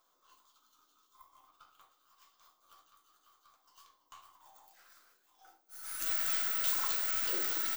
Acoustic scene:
restroom